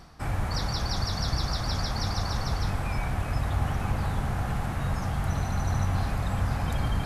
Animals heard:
Song Sparrow, Swamp Sparrow